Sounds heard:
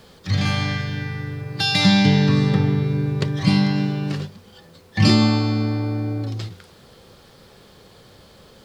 acoustic guitar, guitar, plucked string instrument, musical instrument, music